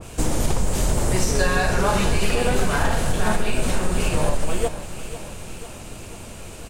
Recording of a short walk through the Schiphol airport travellators. You can also hear rolling suitcases and a particular "end of the belt" warning, I guess it says "watch your step", but I wouldn't swear it. M-Audio Microtrack with it's own mic.
airport, ambience, automatic-walkways, field-recording, loudspeakers, waring, wheel-suitcase